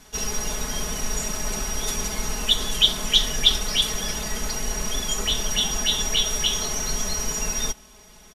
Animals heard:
Gray Apalis